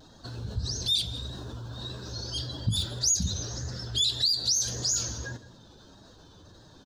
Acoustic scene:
park